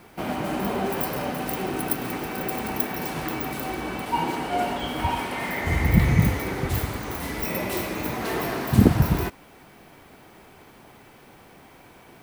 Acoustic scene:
subway station